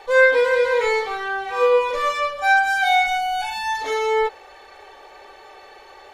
Ungdoms synden (translates to: The sin of adolescence) is a traditional swedish melody (style: polska) from Boda in Dalarna Sweden.
The melody is compsed by Röjås Jonas, aledgely played to him in his old age, by a fellow fiddler. "Who has made that song?" Jonas asked. "You did - many years ago" the player replied "That must have been my sin of adolescense" the composer replied.
This is just the first phrase of the melody recorded by me.
The Boda polska rythm is based in 3/4, but somewhat unevenly spaced.
Every village in the neighboorhood have their distinct muiscal dialect, in the way of how to play a polska. The Boda musical dialect is reputaded throughout Scandinavia.
Recorded with Zoom H4 in my living room Copenhagen.